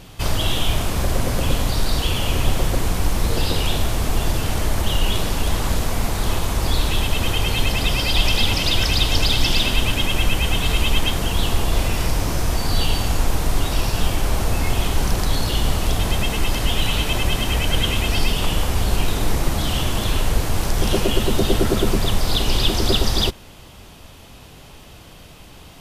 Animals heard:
Broad-winged Hawk, Ovenbird, Red-breasted Nuthatch, Red-eyed Vireo